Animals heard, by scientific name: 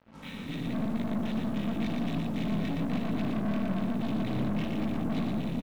Cicada orni